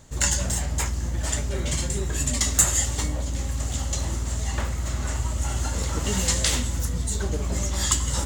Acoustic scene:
restaurant